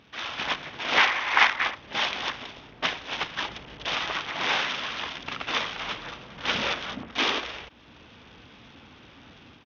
Walk on a carpet of dead leaves during an autumn day in Rome